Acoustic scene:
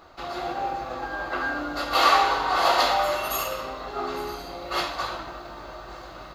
cafe